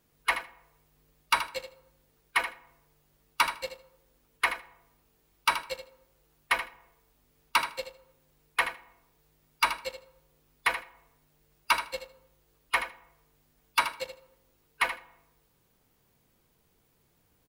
Kaappikello, tikitys, käynti / Grandfather clock ticking, 3-part ticking, slightly fixed old recording
Kello käy, raksuttaa rauhallisesti. Kolmiosainen tikitys. Hieman korjailtu vanha äänitys.
Paikka/Place: Suomi / Finland / Helsinki
Aika/Date: 10.03.1961
Clock, Finland, Finnish-Broadcasting-Company, Grandfather-clock, Kaappikello, Kello, Kellot, Longcase-clock, Soundfx, Suomi, Tehosteet, Tick, Ticking, Tikitys, Yle, Yleisradio